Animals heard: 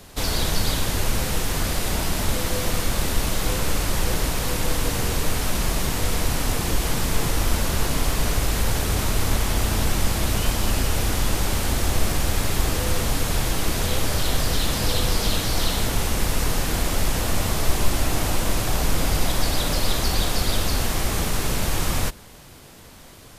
Mourning Dove, Ovenbird